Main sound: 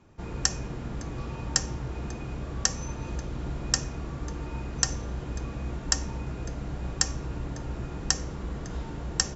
valve